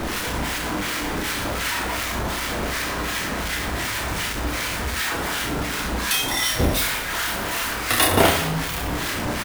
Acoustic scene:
kitchen